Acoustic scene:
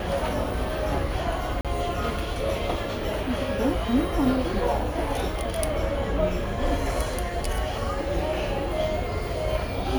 crowded indoor